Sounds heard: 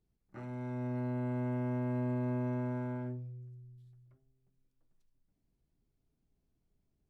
bowed string instrument, musical instrument, music